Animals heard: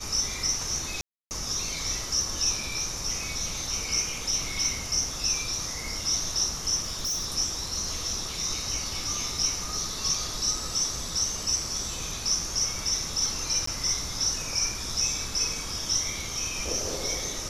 Hauxwell's Thrush, Russet-backed Oropendola, Undulated Tinamou, White-winged Becard